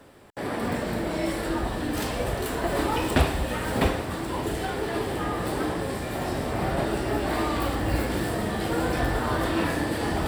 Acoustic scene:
crowded indoor